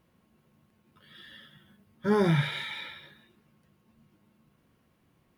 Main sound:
sigh